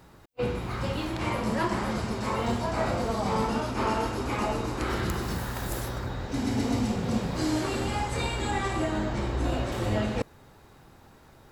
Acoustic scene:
cafe